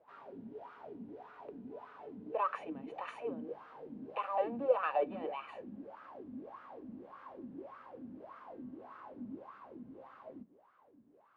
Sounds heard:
subway and metro and underground, rail transport, vehicle